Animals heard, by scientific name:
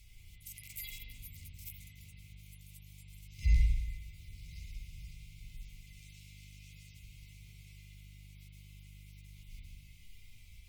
Poecilimon ornatus